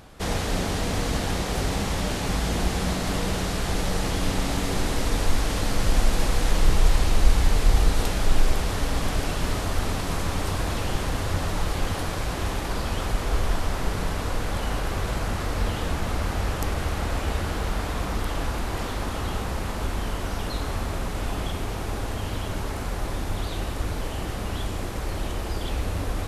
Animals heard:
Red-eyed Vireo